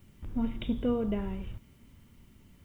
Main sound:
mosquito